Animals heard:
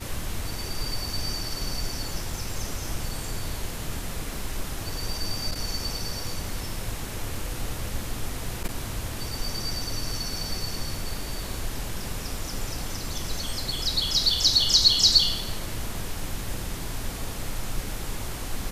Black-throated Green Warbler, Blackburnian Warbler, Dark-eyed Junco, Ovenbird